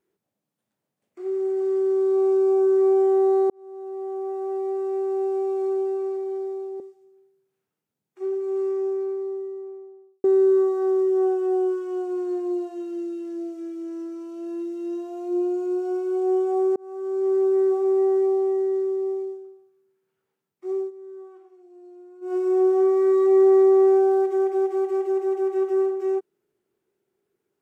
The snailhorn is a wind instrument. (skrt. Skankha, tib. Dung Kar, jap. 陣貝, jinkai, 法螺貝, horagai)
It is from the shell of a snail manufactured, the tip is detached. Often the snail shell by engraving or ornamented metal versions. Sometimes it is also a mouthpiece of metal used. With hindsight bubbles - similar to a horn or a trumpet - creates a distinctive, penetrating tone. The snail horn is used in different cultures and different symbolic meanings.
Recording: Tascam HD-P2 and BEYERDYNAMIC MCE82;
instruments, historical-instruments, field-recording, conch, snailhorn